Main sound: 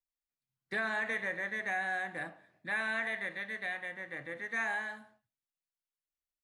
sigh